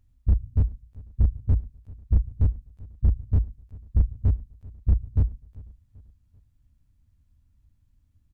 Human heartbeat, almost 70 beats per minute.